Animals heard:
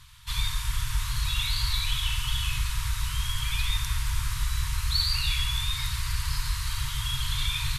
Eastern Wood-Pewee, Veery